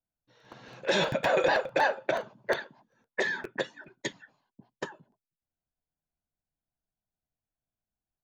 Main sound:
cough